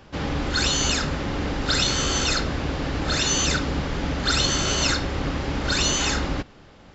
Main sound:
slide rail